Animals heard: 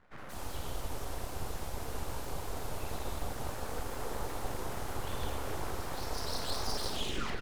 Blue-headed Vireo, Common Yellowthroat